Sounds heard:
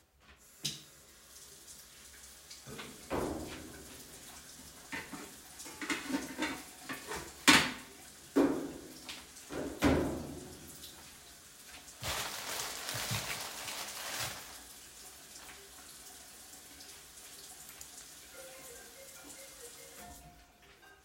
cutlery dishes, phone ringing, running water, wardrobe drawer open close